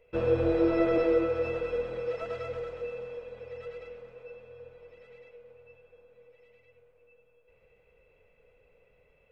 A eerie, creepy and or sinister piece of music that I composed that is guaranteed to give you the heebie jeebies!
composition, creepy, eerie, eerie-music, film-score, haunted, horror, horror-film, music, phantom, scary, sinister, spooky, suspense, suspenseful